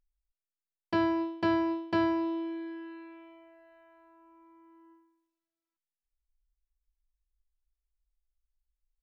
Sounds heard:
piano, keyboard (musical), musical instrument, music